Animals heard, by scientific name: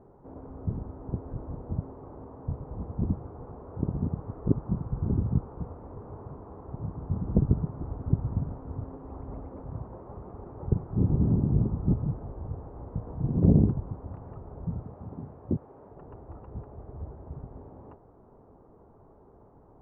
Yoyetta celis